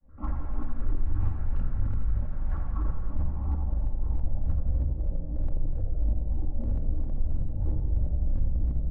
Factory Atmo
Factory Stea,punk Atmosphere
Cinematic, Travel, Buzz, Factory, Buzzing